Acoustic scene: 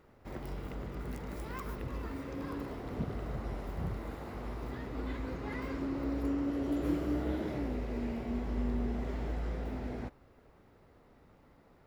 residential area